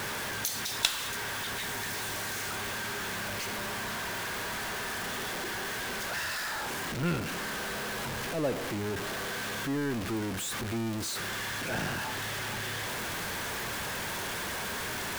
Opening can, drinking, and Male saying "I like Beer"
My buddy opens up a can, takes a drink or two, goes "ah" followed by "mm" and then says, "I like beer. Beer and boobs - the B's...Ah!" There is one other "B" he loves, but we shouldn't mention it here.
opening, refreshed, beer-can, tin, can, drink, bottle, beer, soda, s, drinking, male, coke, human, beverage, ah, mm, man, gulp, boobs, Mmm, B, voice, open, I-like-beer, aluminum-can